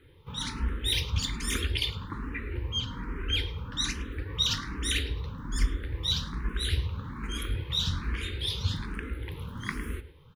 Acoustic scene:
residential area